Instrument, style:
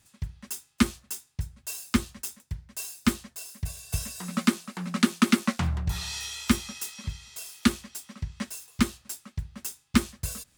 drum kit, soul